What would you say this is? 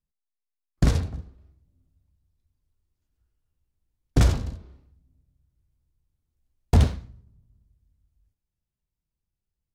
door wood hit +window rattle slam bang various
bang, door, hit, rattle, slam, window, wood